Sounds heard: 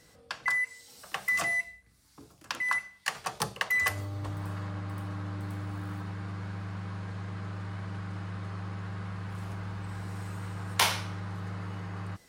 microwave